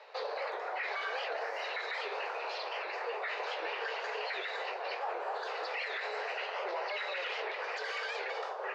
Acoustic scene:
park